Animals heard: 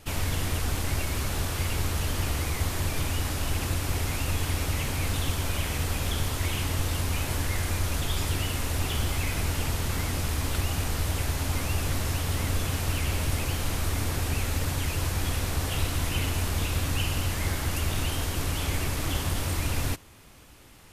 Black-headed Grosbeak